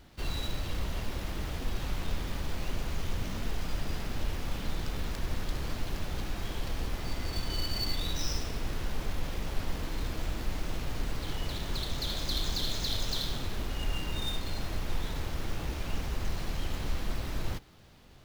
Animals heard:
Black-throated Green Warbler, Blackburnian Warbler, Hermit Thrush, Ovenbird